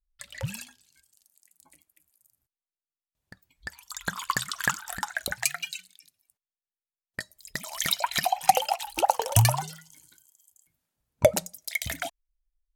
Filling different glasses (small, medium and large) with liquid.